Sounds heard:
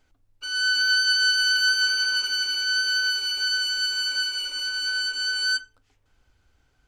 bowed string instrument, musical instrument, music